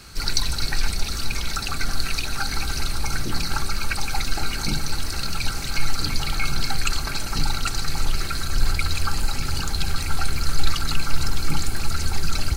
gurgle water in pipe
The water gurgles in the drain sewer pipe. The flow of the water from the bath. The microphone was placed close to the pipe.
Recorded 11-03-2013.
XY-stereo, Tascam DR-40